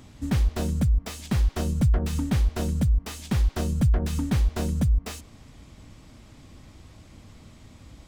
House drum loop 001
House Samples / Drum loop / Made using Audacity y FL Studio 11
120bpm, drumloop, House